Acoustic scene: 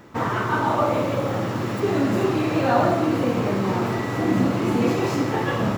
crowded indoor